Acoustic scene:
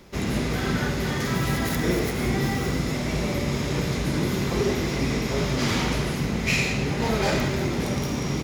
cafe